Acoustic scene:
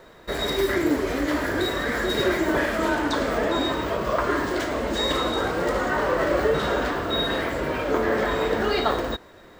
subway station